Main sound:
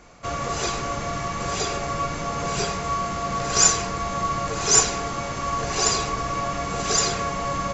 slide rail